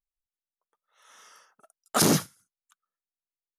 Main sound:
sneeze